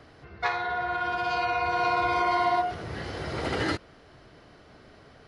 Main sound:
train